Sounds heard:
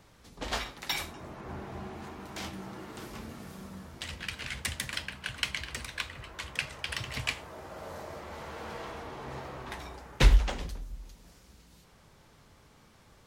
keyboard typing, window open close